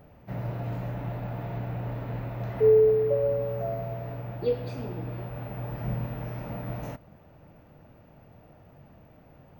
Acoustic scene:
elevator